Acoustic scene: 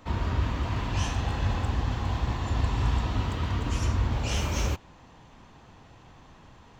park